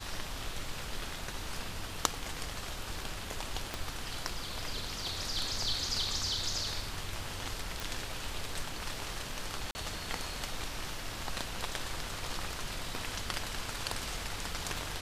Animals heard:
Black-throated Green Warbler, Ovenbird